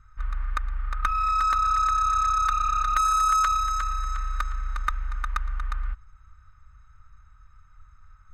scaryscape thrillfeedcussions
a collection of sinister, granular synthesized sounds, designed to be used in a cinematic way.
movie, fear, creepy, bakground, film, alien, mutant, lab, criminal, illbient, abstract, feedback, cinematic, dark, ambience, experiment, monster, pad, horror, granular, drama, bad, ambient, percussion, atmosphere, filter, noise, effect, electro, drone